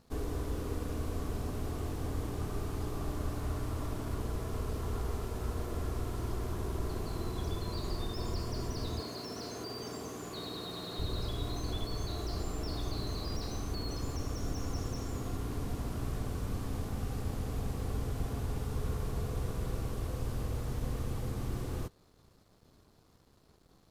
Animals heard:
Winter Wren